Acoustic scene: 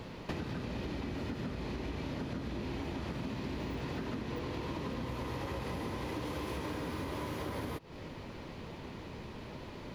subway station